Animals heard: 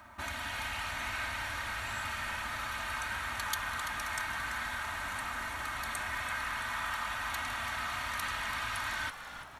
Tufted Titmouse